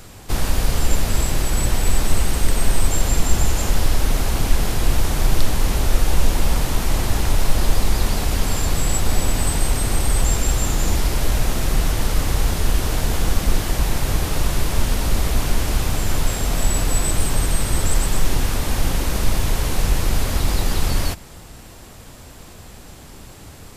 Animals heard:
Golden-crowned Kinglet, Yellow-rumped Warbler